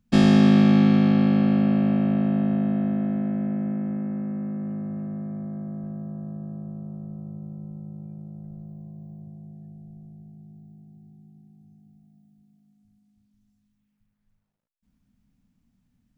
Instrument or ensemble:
harpsichord